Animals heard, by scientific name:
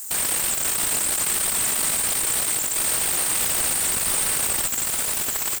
Tettigonia viridissima